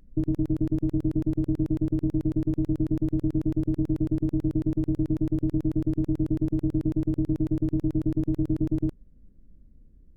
Video game medium text blip.